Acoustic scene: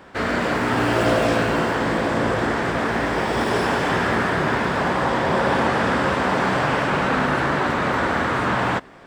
street